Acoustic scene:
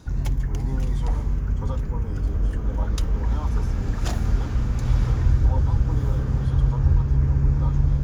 car